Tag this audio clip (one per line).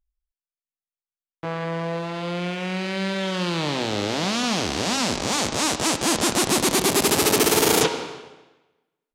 effect
FX
riser
sound-effect
soundeffect